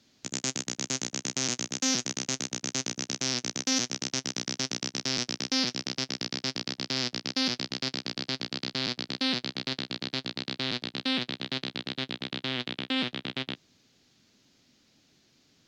TB303 Made with Acid machine 130BPM